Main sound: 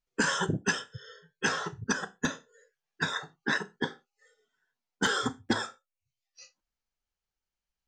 cough